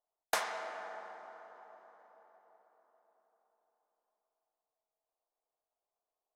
Clap Reverb FX 1
Clap reverb bomb FX 1, mainly treble quite long reverb tail.